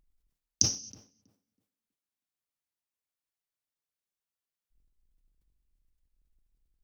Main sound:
cough